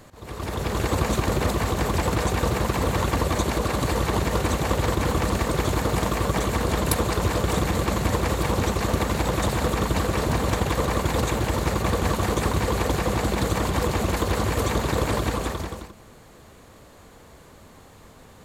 Stationary engine used to drive machinery typically on a farm. Also suitable as general open-air industrial sound.